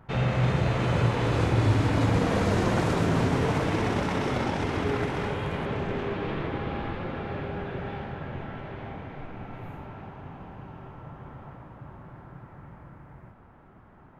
Some Ship
My goal with learning sound is creating immersive soundscapes and imaginative moments. I want to create fantastic art, and I can’t reach the peak of my imagination without help. Big thanks to this community!
Also, go check out the profiles of the creators who made and recorded the elements of this sound:
Engine, Machine, Plane, Ship, Spaceship, Transportation